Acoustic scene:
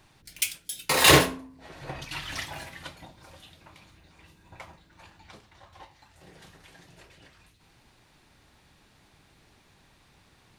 kitchen